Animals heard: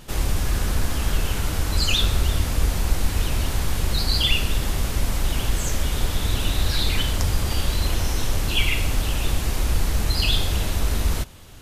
American Robin, Black-throated Blue Warbler, Black-throated Green Warbler, Red-eyed Vireo